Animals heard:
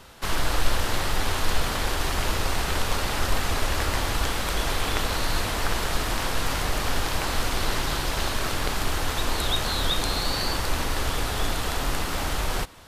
Black-throated Blue Warbler